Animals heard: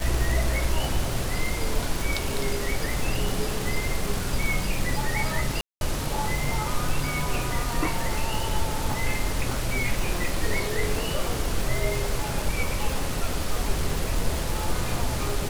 Yellow-backed Oriole